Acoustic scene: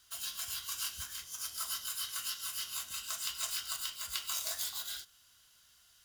restroom